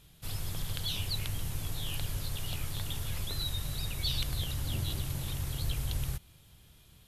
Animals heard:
Eurasian Skylark, Hawaii Amakihi